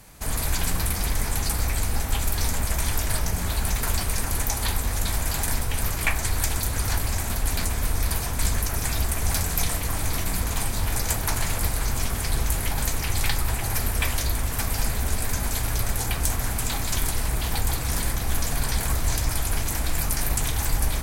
There was medium rain on Long Island, NY. I put my r-09hr on my porch with a windshield and pressed record. Edited to be a seamless loop